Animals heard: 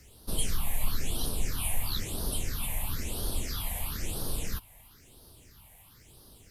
Eurasian Skylark, Hawaii Amakihi